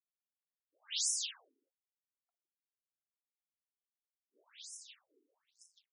i closed the window just before the gargling recording. blinds go up window closes and then blinds go down. Sony ECM-DS70P Mic to a Sony minidisc MZ-N710 acting as a preamp into my Edirol UA-25 audio interface.
blind, bang, swoosh